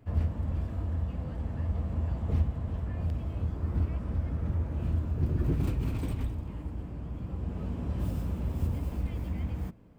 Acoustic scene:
bus